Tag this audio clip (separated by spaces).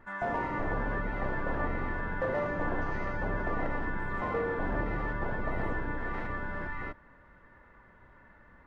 weird experimental sound-drama